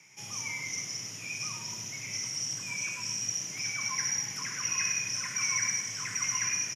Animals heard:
Hauxwell's Thrush, Purple-throated Fruitcrow, Thrush-like Wren